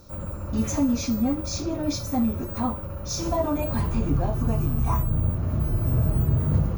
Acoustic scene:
bus